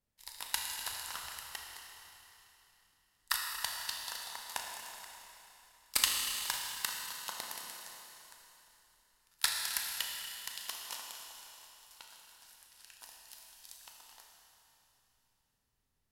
Cracking/Crunching, A
Raw audio created by crunching up prawn crackers close to the recorder. You might be able to use it for bones breaking, but it will probably need some editing on your part.
An example of how you might credit is by putting this in the description/credits:
The sound was recorded using a "H1 Zoom recorder" on 9th January 2016.